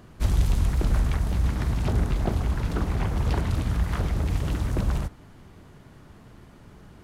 The sound of an earthquake cracking open the soil.
Further samples of stones, wooden bricks, etc. recorded via Rode NT2A -> Focusrite Saffire Liquid 56.
Processed and mixed in Ableton Live 9.